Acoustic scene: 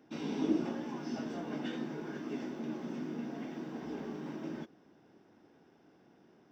subway